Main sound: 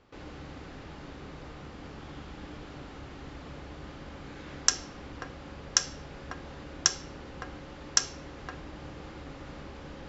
valve